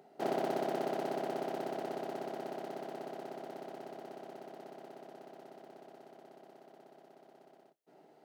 01 C0 sine freehand
Some C0 16.35Hz sine drawed in audacity with mouse hand free with no correction of the irregularities, looping, an envelope drawed manually as well, like for the original graphical Pixel Art Obscur principles, except some slight eq filtering.
audacity, beep, C0, computer, do, electronic, experimental, glitch, handfree, harsh, lo-fi, mouse, noise, sine, sine-wave, ut, waveform